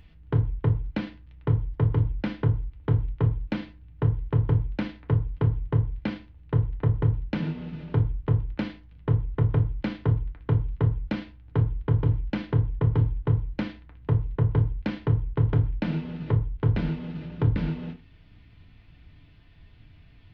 Boom Bap Hiphop Kick Snare Loop 95 BPM
Drum, pack, school, Hiphop, Lofi, Beat, loops, music, sample, Snare, Boom, rap, Loop, old, 95, samples, BPM, Kick, Bap